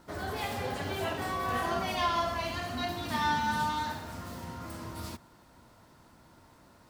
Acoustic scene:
cafe